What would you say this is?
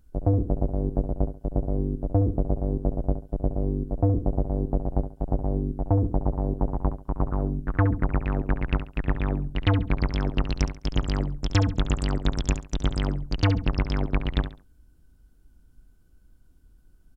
LD Acid
Created and formatted for use in the Make Noise Morphagene by Lewis Dahm.
A simple acid bassline with resonance modulation, created in the TT-303 BassBot.
303, acid, bass-bot, bassbot, lewis-dahm, mgreel, morphagene, resonance, tt-303, tt303